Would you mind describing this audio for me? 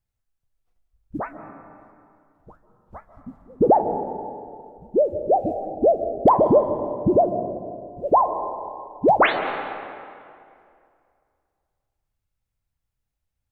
metal-bend-mix1
Me playing with a thin, 50 CM * 15 CM metal sheet. I tried bending it at different speeds to get different sounds from it.
metal, sheet